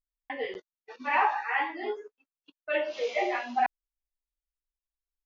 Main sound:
sigh